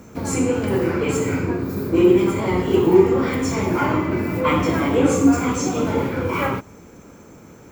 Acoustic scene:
subway station